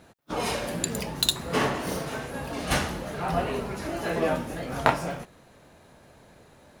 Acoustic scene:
restaurant